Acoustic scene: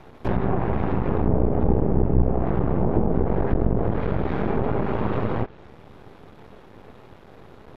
subway station